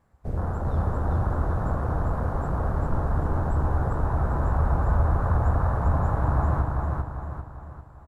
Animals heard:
Black-capped Chickadee, Northern Flicker